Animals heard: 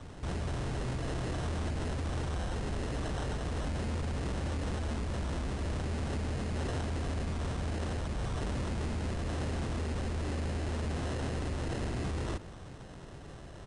American Goldfinch